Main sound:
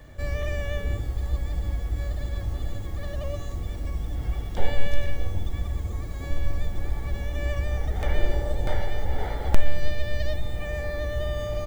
mosquito